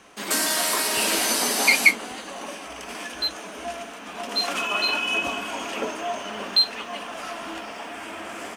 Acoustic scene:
bus